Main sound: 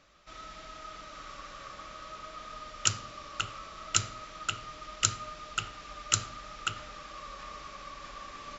valve